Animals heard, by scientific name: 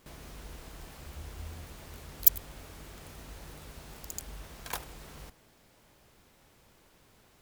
Chorthippus acroleucus